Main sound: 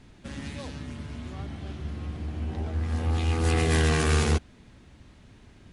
motorcycle